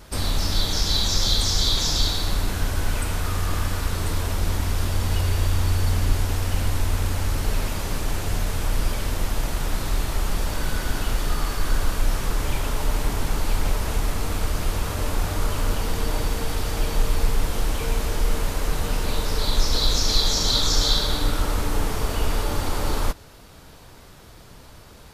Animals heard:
American Crow, Dark-eyed Junco, Ovenbird